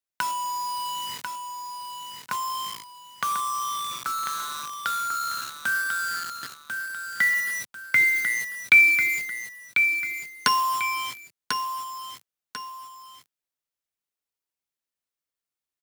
A children's glockenspiel